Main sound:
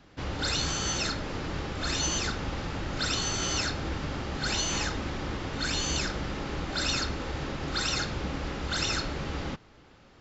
slide rail